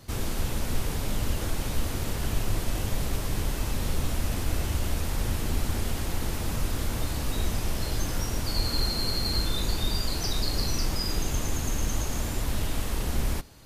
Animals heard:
Winter Wren